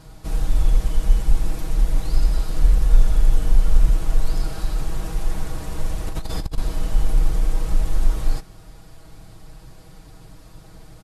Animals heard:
Black-capped Chickadee, Eastern Phoebe